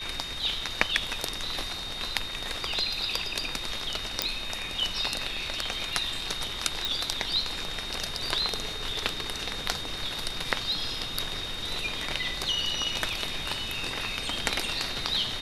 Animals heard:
Apapane, Hawaii Akepa, Hawaii Amakihi, Iiwi, Red-billed Leiothrix